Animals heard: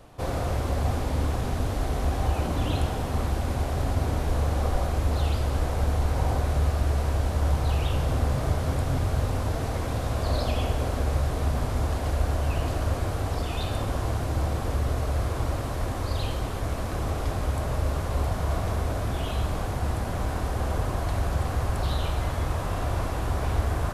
Red-eyed Vireo